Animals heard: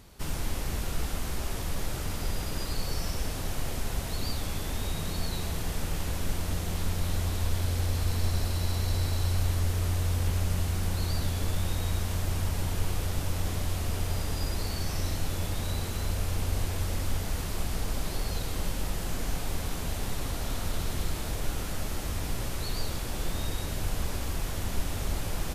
Black-throated Green Warbler, Eastern Wood pewee, Pine Warbler